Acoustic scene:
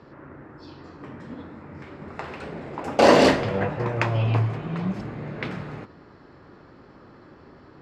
elevator